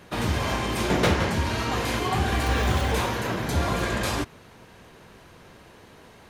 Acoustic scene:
cafe